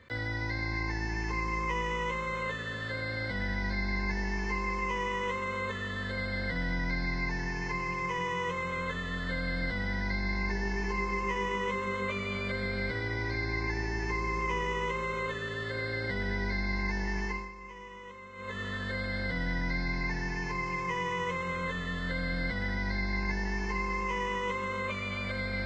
Hypo-Lead-150bpm
Lovely, fluent organ-like synth loop.
Useful as main or background synth-loop.
150bpm, beat, break, breakbeat, dnb, dub, dubstep, floating, high, liquid, long, loop, low, organ, step, synth